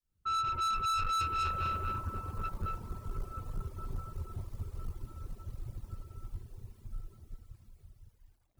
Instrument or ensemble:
grand piano